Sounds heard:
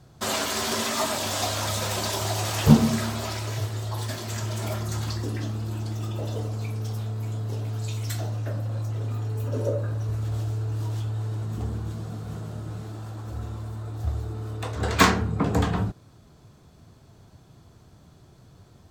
door open close, toilet flushing